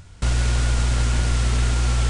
maybe 'thats it'
evp maker
maybe a voice saying
thats it?
I asked anyone to tap or flick my headphone microphone to get some noise audio but I so far found this in the playing back of the audio
possibly a response like
thats it? thats I have to do is tap or flick a microphone?
I'm not a ghost hunter I just test stuff in my room I guess for fun or just cause.
evp, response, thats